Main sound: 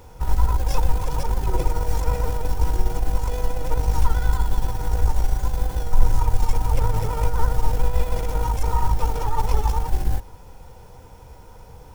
mosquito